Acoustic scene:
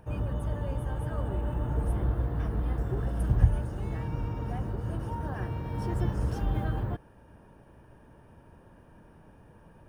car